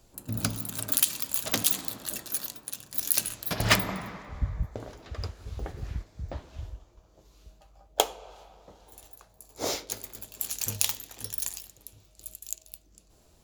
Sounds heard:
door open close, footsteps, keychain, light switch